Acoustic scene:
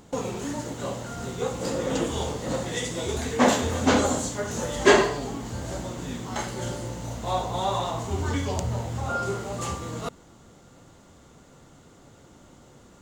cafe